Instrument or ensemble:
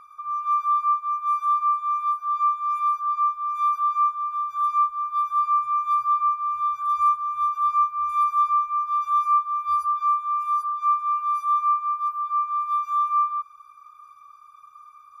wine glasses